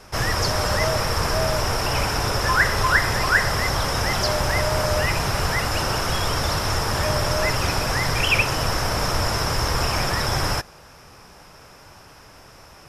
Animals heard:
Emerald-spotted Wood-Dove, Slate-colored Boubou